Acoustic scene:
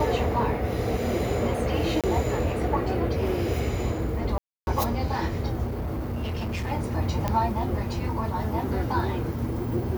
subway